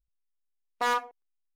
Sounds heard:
vehicle horn and car horn and honking, car, motor vehicle (road), vehicle, alarm